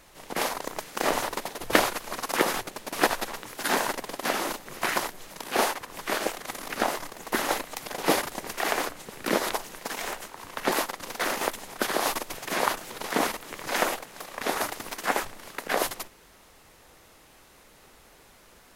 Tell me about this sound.
footsteps (snow) 02
walking in snow, can be looped
cold, footsteps-snow, loop, snow, walking-in-snow